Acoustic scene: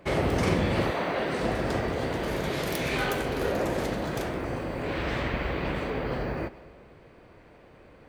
subway station